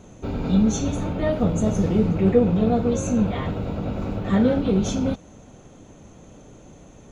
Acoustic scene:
bus